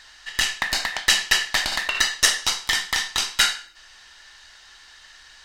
IMPROV PERCS 135 2 BARS 130 BPM
Sources were placed on the studio floor and played with two regular drumsticks. A central AKG C414 in omni config through NPNG preamp was the closest mic. Two Josephson C617s through Millennia Media preamps captured the room ambience. Sources included water bottles, large vacuum cleaner pipes, wood offcuts, food containers and various other objects which were never meant to be used like this. All sources were recorded into Pro Tools through Frontier Design Group converters and large amounts of Beat Detective were employed to make something decent out of our terrible playing. Final processing was carried out in Cool Edit Pro. Recorded by Brady Leduc and myself at Pulsworks Audio Arts.
cleaner, beats, groovy, bottle, loop, lumber, funky, food, dance, drum-loop, container, metal, improvised, acoustic, drum, fast, loops, board, 130-bpm, hoover, beat, ambient, break, drums, garbage, industrial, music, breakbeat, beam, hard